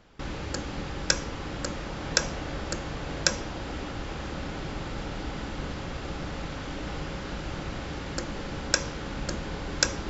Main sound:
valve